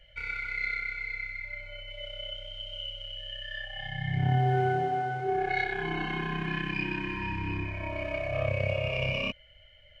S L 2 Energy Intense 01
Sound of some sort of magical energy being charged.
This is a stereo seamless loop.
Effect, Energy, Magic